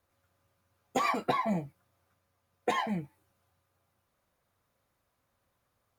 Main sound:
cough